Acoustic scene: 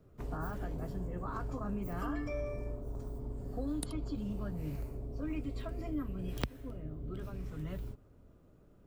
car